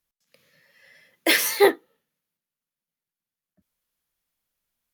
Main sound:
sneeze